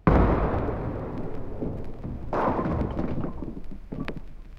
Sampled sound from the bowling alley
bowling, sample, sports